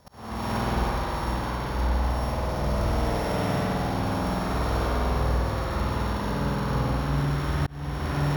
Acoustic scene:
street